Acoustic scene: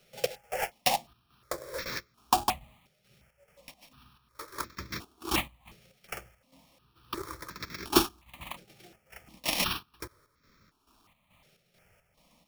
kitchen